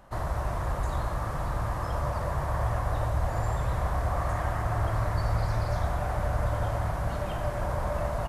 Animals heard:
Cedar Waxwing, Common Yellowthroat